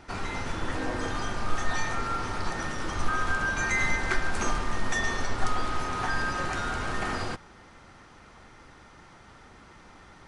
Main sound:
bell